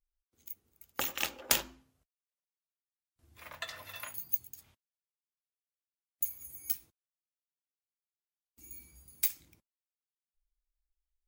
Metallic Keys
noise, metallic